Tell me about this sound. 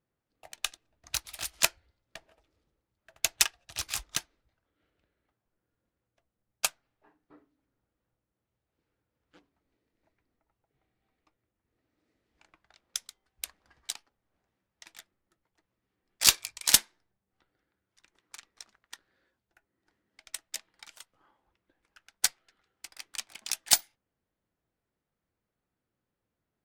Winchester rifle loading and cocking
Loading and cocking a 22 cal Winchester rifle multiple times